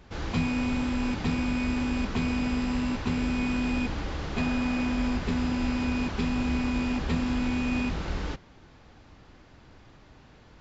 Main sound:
slide rail